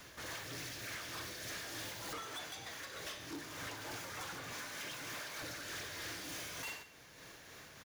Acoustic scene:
kitchen